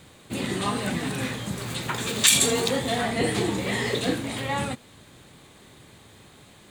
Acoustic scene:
crowded indoor